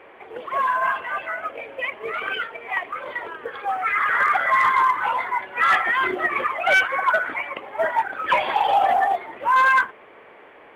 playground Saint-Guinoux
Schoolbell of Saint-Guinoux